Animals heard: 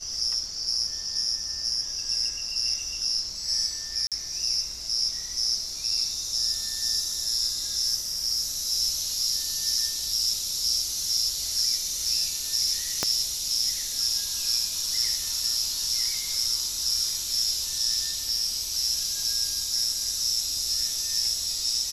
Black-faced Antthrush, Gray Antbird, Hauxwell's Thrush, Screaming Piha, Thrush-like Wren